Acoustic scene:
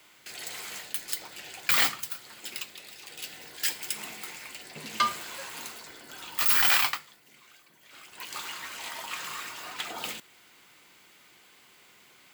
kitchen